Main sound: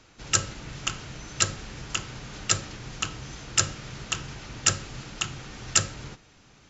valve